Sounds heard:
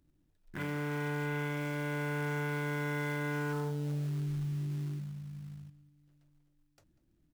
bowed string instrument, musical instrument, music